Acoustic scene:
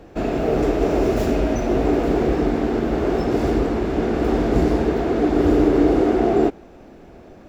subway